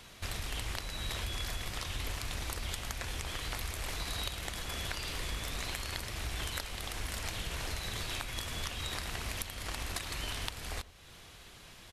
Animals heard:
Black-capped Chickadee, Eastern Wood-Pewee, Red-eyed Vireo